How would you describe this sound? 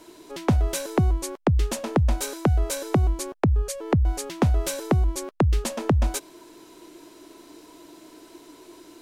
rind a casa
Synth melody loop on detroit-house style drums
kick, dance, drum